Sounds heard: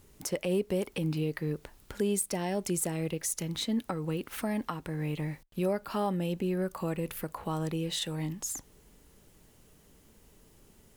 female speech and woman speaking, speech, human voice